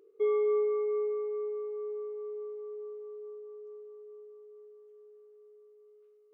mono bell -6 G# 6sec
Semi tuned bell tones. All tones are derived from one bell.